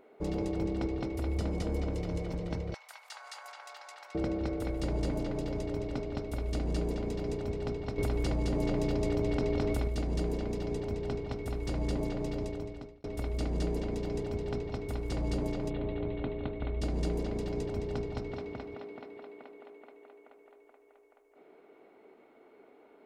Slow Mellow Suspense (They're Going to Get You!)
This is the send (bus) track from a song I wrote. It would be useful in spooky moments. When the drums kick in, you can imagine that a person's fears (which they had been pondering) are suddenly coming true and you are being chased, or running away, trying to get away from something unpleasant. good luck !